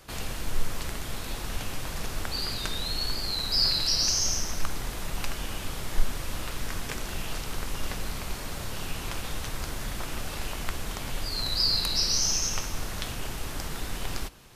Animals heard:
Black-throated Blue Warbler, Eastern Wood pewee, Red-eyed Vireo